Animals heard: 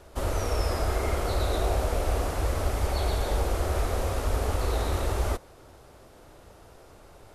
American Goldfinch, Red-winged Blackbird